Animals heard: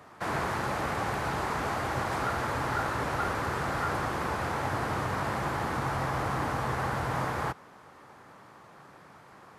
American Crow